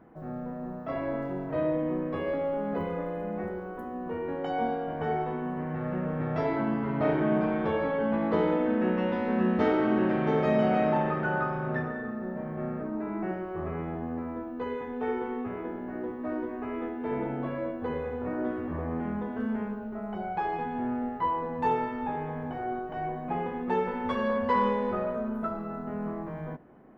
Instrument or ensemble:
solo piano